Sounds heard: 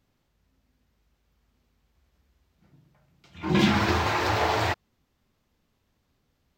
toilet flushing